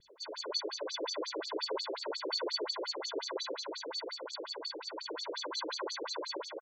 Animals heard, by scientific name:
Caedicia simplex